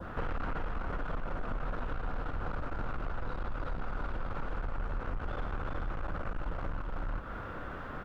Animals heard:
Ovenbird, Red-eyed Vireo